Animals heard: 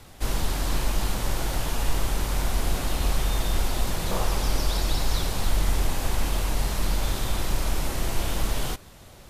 Black-capped Chickadee, Chestnut-sided Warbler